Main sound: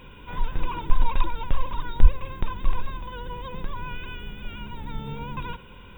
mosquito